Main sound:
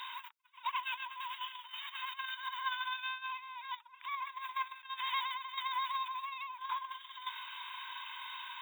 mosquito